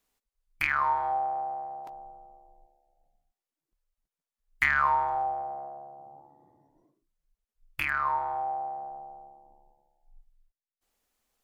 Mouth harp 2 - down
A mouth harp (often referred to as a "jew's harp") tuned to C#.
Recorded with a RØDE NT-2A.
foley, formant, formants, harp, instrument, jewsharp, mouth, Mouthharp, traditional, tune